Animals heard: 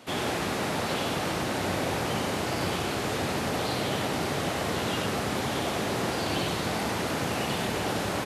Red-eyed Vireo